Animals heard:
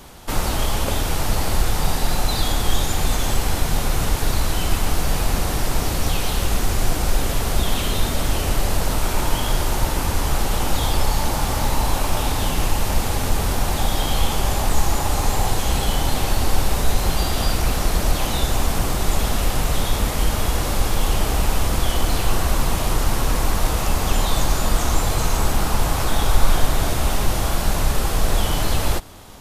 Black-throated Green Warbler, Blackburnian Warbler, Red-eyed Vireo